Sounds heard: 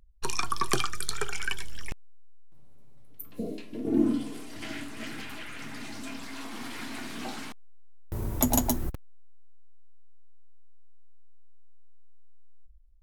keyboard typing, light switch, running water, toilet flushing